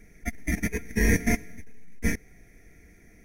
photo file converted in audio file
photo, audio